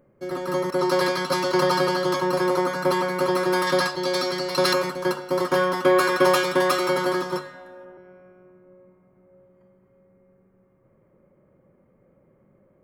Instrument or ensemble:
dan tranh